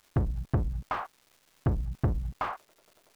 160 Fub dub drums 01
fubby drums for fubby synths